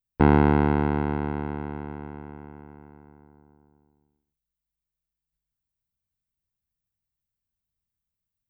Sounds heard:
piano, keyboard (musical), musical instrument, music